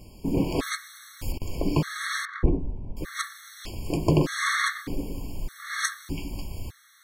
Leaning on Counter
A body rubbing against a wooden table with arms hitting intermittently.
body, table, movement, lean, counter, against